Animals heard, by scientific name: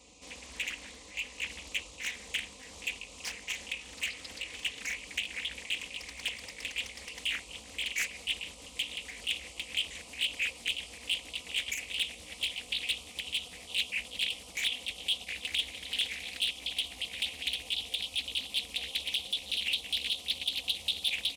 Boana bischoffi, Sphaenorhynchus surdus